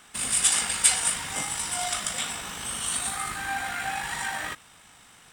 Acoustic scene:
cafe